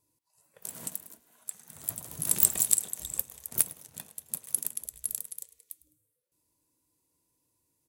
Jewelry moving sounds
creeks, jewelry, soft